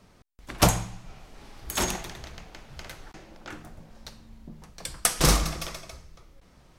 Library door
Sound produced when we open the door of the library (first floor). This sound was recorded in the library of UPF.
campus-upf, door, library, UPF-CS13